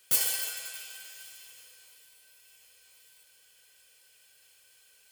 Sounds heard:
hi-hat, cymbal, percussion, musical instrument, music